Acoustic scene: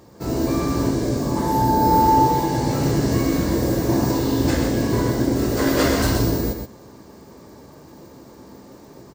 elevator